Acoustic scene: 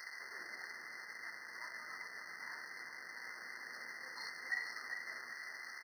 subway